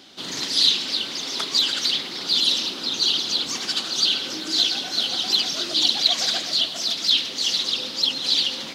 20120429 small village 06
Peaceful spring ambiance with birds chirping and cooing, barking dogs, a distant motorcycle... Recorded in the little town of Paymogo (Huelva province, Andalucia, S Spain) using Frogloggers low-noise stereo pair (BT 172-BI), FEL Battery Microphone Amplifier BMA2, PCM M10 recorder
field-recording, village, Spain, country, ambiance, House-sparrow